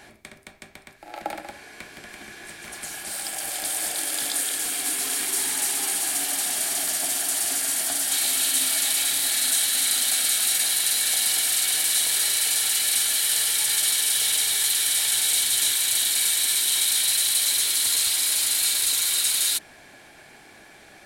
A stereo recording of my sink running, apologizes for the beginning since there is some handling noise. As for credit, no need, enjoy.
running, sound